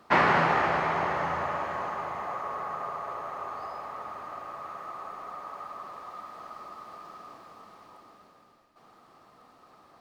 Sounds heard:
train, rail transport, vehicle